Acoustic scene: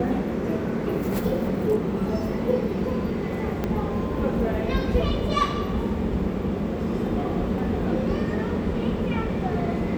subway station